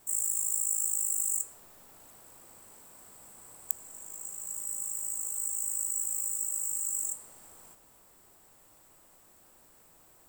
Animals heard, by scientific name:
Tettigonia cantans